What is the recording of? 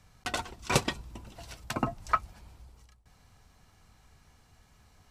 Falling logs in a woodshed 05
Falling logs in a woodshed
Recorded with digital recorder and processed with Audacity
crashing, logs, quake, collapse, fall, rattle, falling, rumbling, shake, crash, collapsing, wood, rattling, blocks, rumble, pile, shudder